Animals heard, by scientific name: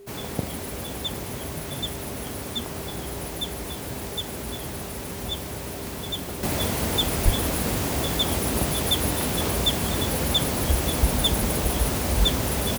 Eugryllodes pipiens